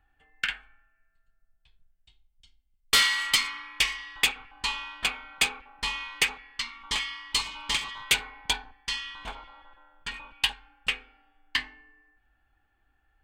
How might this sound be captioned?
Contact mic attached to an empty keg, and my son banging it with a stick